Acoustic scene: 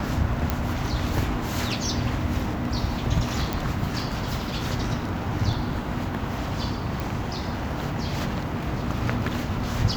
park